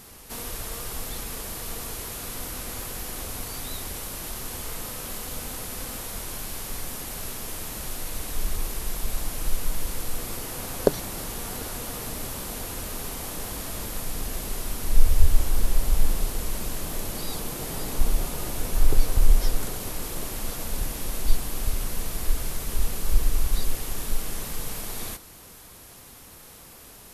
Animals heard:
Hawaii Amakihi